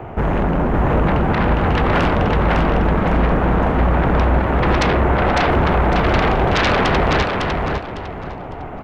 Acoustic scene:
bus